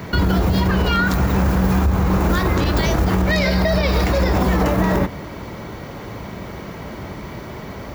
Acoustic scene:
residential area